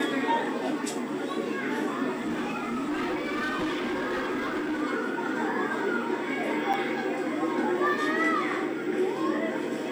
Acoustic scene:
park